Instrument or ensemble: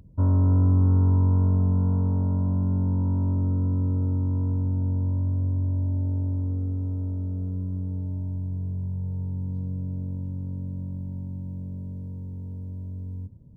grand piano